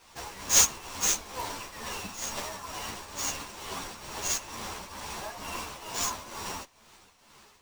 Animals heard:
Kikuyu White-eye